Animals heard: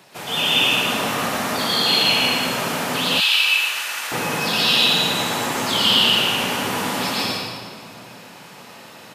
Blackburnian Warbler, Red-eyed Vireo